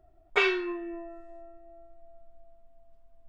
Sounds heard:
gong, percussion, musical instrument, music